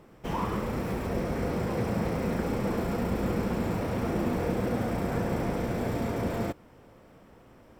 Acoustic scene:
subway